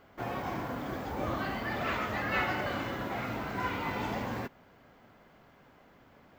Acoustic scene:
park